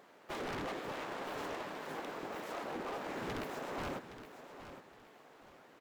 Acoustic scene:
street